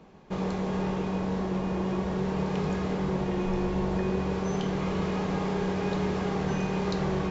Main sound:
pump